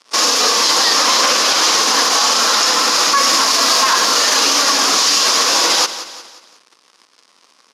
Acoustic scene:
restaurant